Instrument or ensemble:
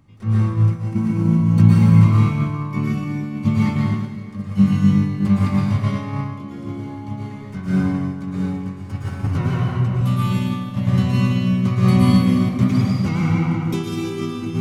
acoustic guitar